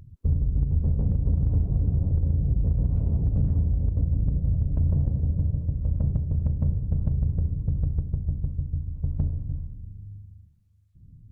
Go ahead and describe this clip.
Fast deep bass drum roll